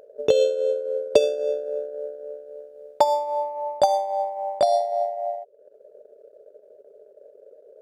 Yamaha PSS-370 - Sounds Row 4 - 14
Recordings of a Yamaha PSS-370 keyboard with built-in FM-synthesizer
FM-synthesizer, Keyboard, PSS-370, Yamaha